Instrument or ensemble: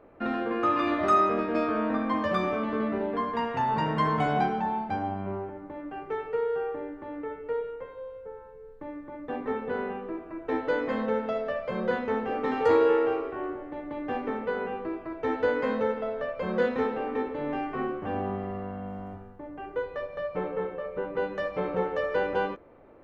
solo piano